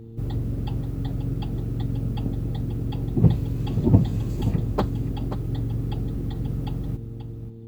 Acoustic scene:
car